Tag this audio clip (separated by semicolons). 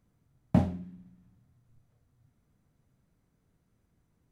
drum; kit; tom